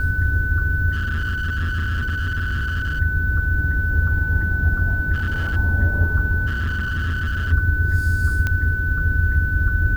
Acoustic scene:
car